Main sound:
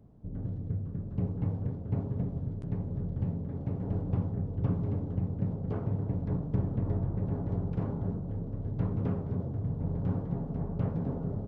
drums